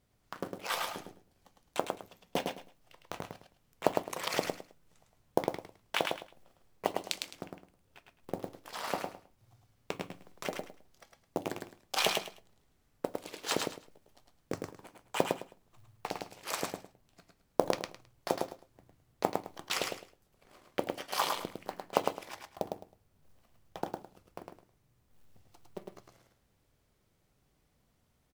concrete 09b highheels shuffle tap
Shuffling on concrete: high heels. Recorded with a ZOOM H2 in a basement of a house, normalized with Audacity.
footstep, step, steps, footsteps